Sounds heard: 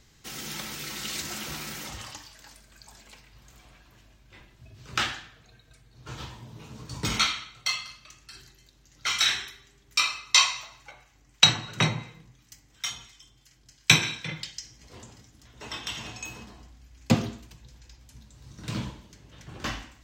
cutlery dishes, running water